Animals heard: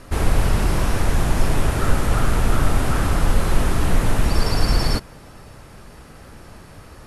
American Crow, Dark-eyed Junco